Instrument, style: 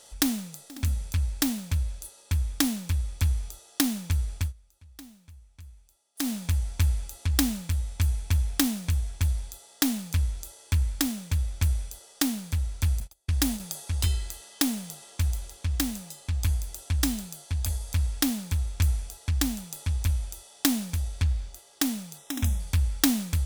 drum kit, rock